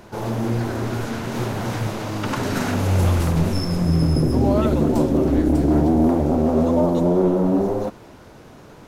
Two rally cars driving from the regroup podium to their service areas prior to starting a new leg.Recorded with Tascam DR-100 in Ypres Belgium. You also hear the sound from a BBQ stand selling sausage.